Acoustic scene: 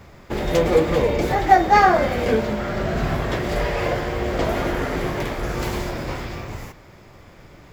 elevator